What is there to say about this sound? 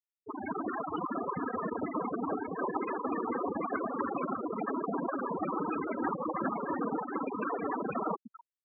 Stream Waterfall Wales
This is a recording of small waterfall, about 3ft drop, in a stream near Rhos, Wales. We had had heavy rain overnight so it was in full flow. To me it also sounds like heavy rain falling. Recorded on Zoom H4N Pro. There is some handling noise at the beginning and end.